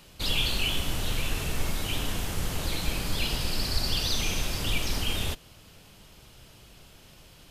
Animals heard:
Black-throated Blue Warbler, Pine Warbler, Red-eyed Vireo